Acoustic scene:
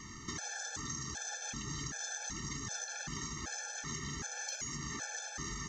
kitchen